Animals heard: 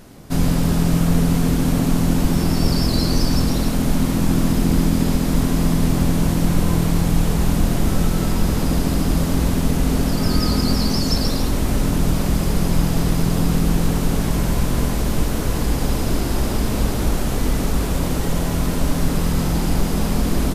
Dark-eyed Junco, Yellow-rumped Warbler